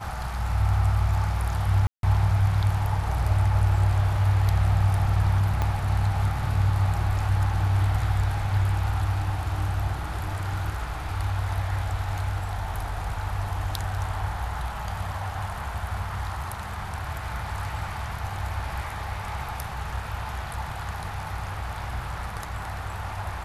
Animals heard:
Black-capped Chickadee